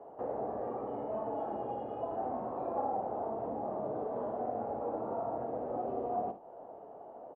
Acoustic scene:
crowded indoor